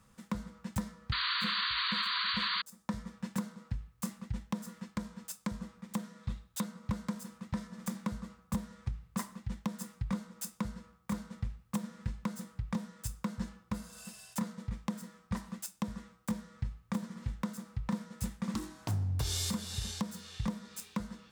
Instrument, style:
drum kit, neworleans